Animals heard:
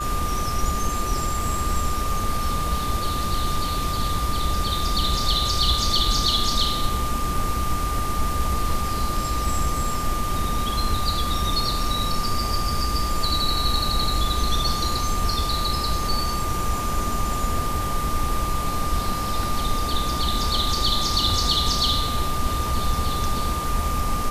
Brown Creeper, Golden-crowned Kinglet, Ovenbird, Winter Wren